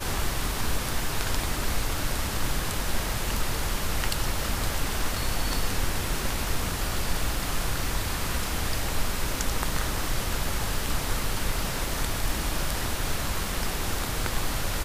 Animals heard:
Black-throated Green Warbler